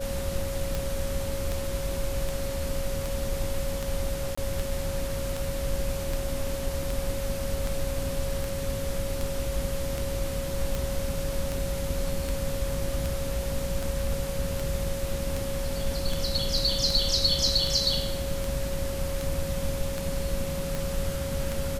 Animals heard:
Black-throated Green Warbler, Ovenbird